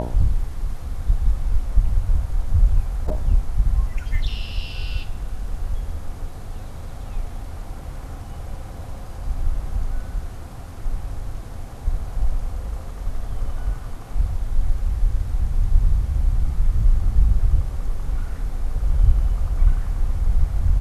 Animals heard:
Red-bellied Woodpecker, Red-winged Blackbird